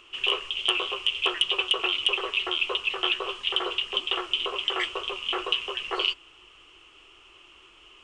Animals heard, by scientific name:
Boana faber, Dendropsophus minutus, Sphaenorhynchus surdus